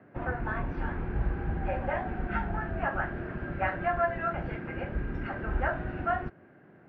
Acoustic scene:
subway